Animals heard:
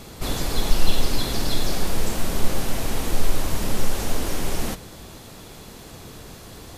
Ovenbird